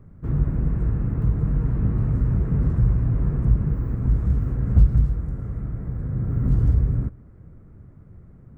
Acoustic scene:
car